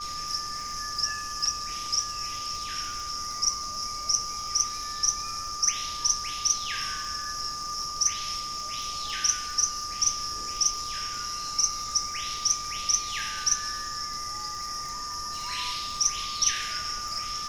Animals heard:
Black-capped Becard, Black-faced Antthrush, Bright-rumped Attila, Dusky-capped Greenlet, Gray Antbird, Screaming Piha